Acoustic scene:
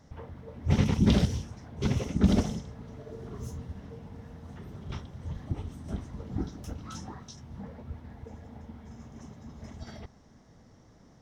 bus